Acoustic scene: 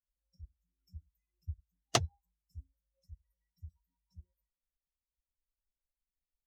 car